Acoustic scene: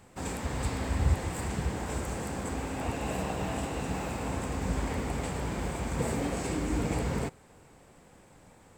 subway station